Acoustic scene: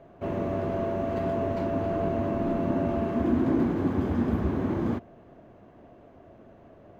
subway